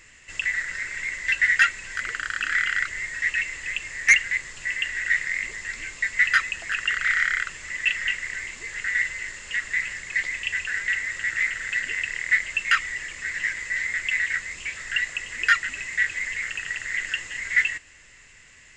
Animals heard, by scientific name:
Boana bischoffi, Leptodactylus latrans, Scinax perereca